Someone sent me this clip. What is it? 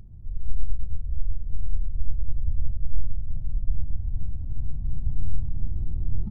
the laser/machine break/destroy/power off/power down/shut down effect